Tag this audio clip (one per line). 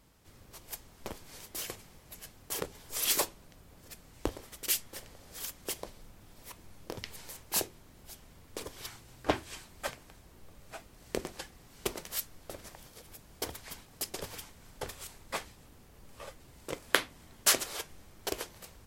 footstep
step
footsteps
walking
walk
steps